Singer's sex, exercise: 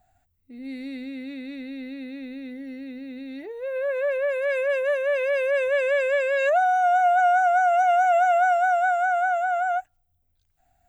female, long tones